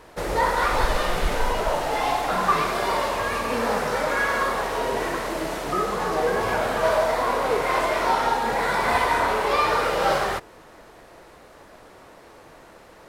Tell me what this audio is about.
At the Swim Center, Natatorium, Berlin
Im Schwimmbad, Hallenbad, Berlin
Dans une piscine intérieure, Berlin
In una piscina coperta, Berlino
En una piscina cubertina, Berlín
family, water, pool, swimming, center, Berlin, swim, natatorium